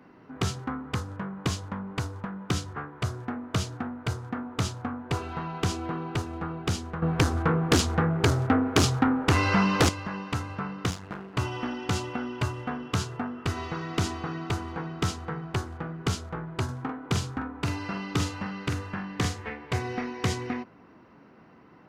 Invisible world - Base track (electro pop).
Synth:Ableton live,Massive,Kontakt.
pop, original, backtrack, music, track, kick, electronic, club, synth, sound, techno, trance, electro, dance, ambient, loop, hat, Base